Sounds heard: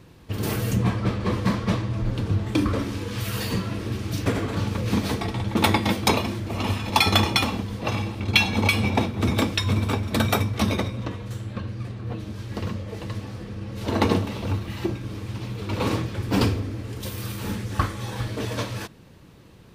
cutlery dishes, running water